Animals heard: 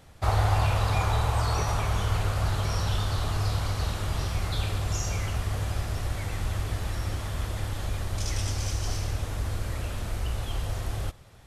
Gray Catbird, Ovenbird